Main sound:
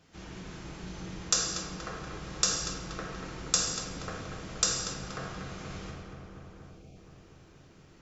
valve